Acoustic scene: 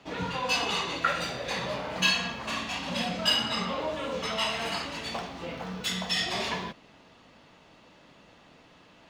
cafe